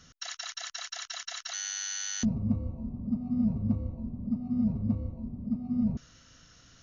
beat with kaoos
kaoos, mix, sample